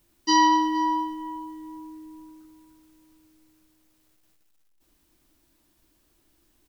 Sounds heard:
glass